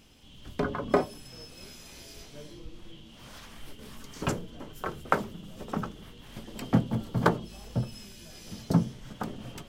While selecting beams of wood in a timber shop the sound of wood beams stumbling against each other was recorded with a zoom H2 recorder.